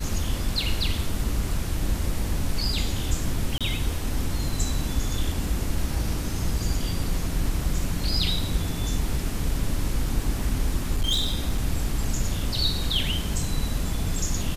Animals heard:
Black-capped Chickadee, Black-throated Green Warbler, Blue-headed Vireo